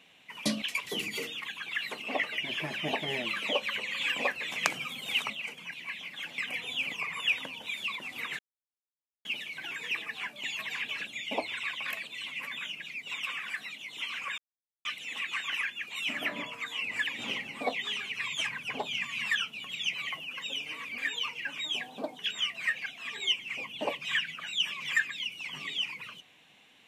30 Chicks and 1 Hen Feeding
30x 3-week old chicks and 1 Hen just being themselves, then they get fed and all goes a little quieter for a while.
Chick, chickens, chicks, corn, countryside, eating, feeding, hen, June, rural, summer, village